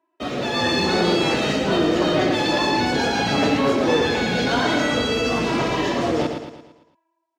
An ambient from a restaurant.